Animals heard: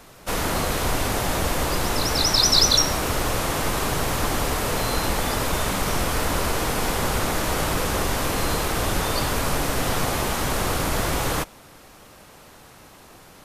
MacGillivray's Warbler, Mountain Chickadee